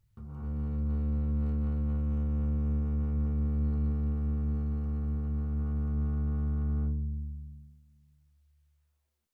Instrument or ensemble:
contrabass